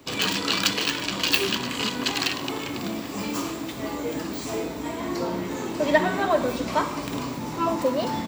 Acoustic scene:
cafe